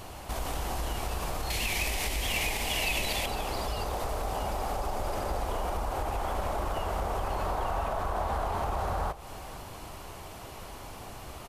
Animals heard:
American Robin, Dark-eyed Junco, Townsend's Solitaire, Yellow-rumped Warbler